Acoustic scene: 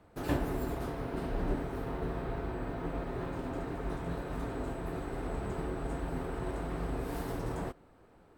elevator